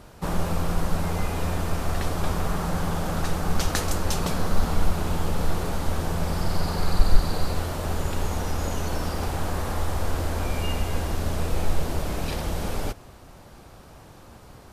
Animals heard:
Brown Creeper, Pine Warbler, Wood Thrush